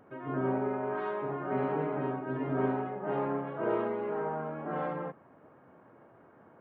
concert-church-hallway
We attended a classic concert in a garden of a church, I believe it was in Dordrecht. This was recorded from the hallway, so it sounds distant
church, concert, hallway, music, outside